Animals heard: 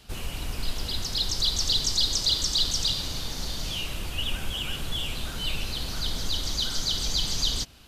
American Crow, Ovenbird, Red-eyed Vireo, Scarlet Tanager